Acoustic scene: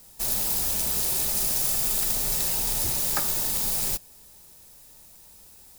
restaurant